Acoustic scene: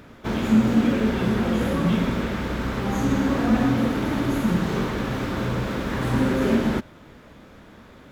cafe